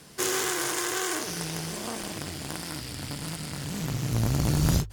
Balloon Deflate Short 4
Recorded as part of a collection of sounds created by manipulating a balloon.
Balloon, Short, Deflate, Fart, Flap